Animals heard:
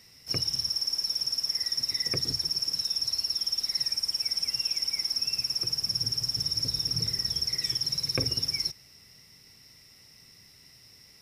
African Bare-eyed Thrush